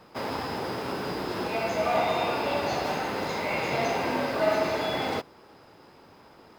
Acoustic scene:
subway station